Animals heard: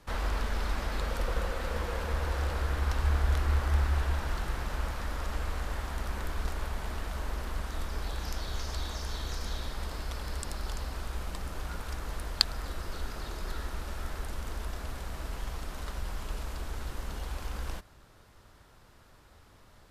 Ovenbird, Pine Warbler